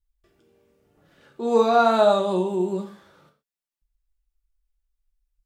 voice sample of a backing session singer person friend of mine who was messing about and i liked it so i used it
used a se electronics se2200a, no pop shield
aah, backing, sample, voice, yeh